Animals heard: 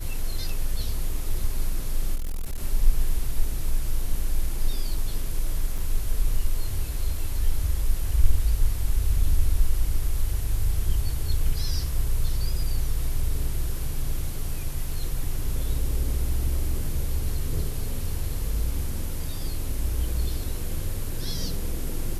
Hawaii Amakihi